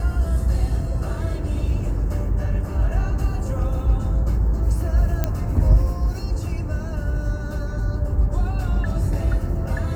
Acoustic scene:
car